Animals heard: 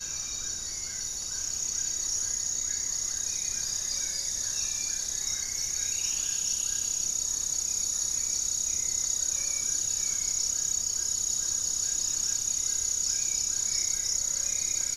Amazonian Trogon, Buff-breasted Wren, Goeldi's Antbird, Gray-fronted Dove, Hauxwell's Thrush, Horned Screamer, Screaming Piha, Striped Woodcreeper, unidentified bird